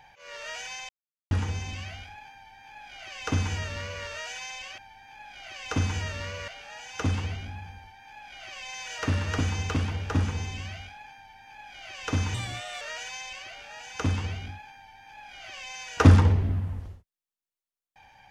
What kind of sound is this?
DOIZY HADRIEN 2018 2019 GatesOfTheUnderworld
You're in a dark and gloomy corridor. As you walk, you can hear the sound of a thousand souls screaming at the same time, in the same creepy way from every directions. Each door you pass is closing and opening until you reach the last one.
Well, no worries, I did not go to hell for that. I only recorded a screeching door at uni and looped the sound. On top of that, I added the sound of the same door closing to create some kind of rhythm. You may hear gunshots, a monster pounding on a wall or just a door closing. Whatever floats your boat.
Code typologie de Schaeffer : V
Masse :sons cannelé
Timbre harmonique : Son strident, acide...
Grain : plutôt lisse
Allure : effet de pseudo vibrato qui peut être dû au à la boucle du même son et des fondus qui permettent de les liés.
Dynamique : Attaque douce mais avec une gradation qui suit
Profil mélodique : variation serpentine
evil, horror, monster, screechingdoor, underworld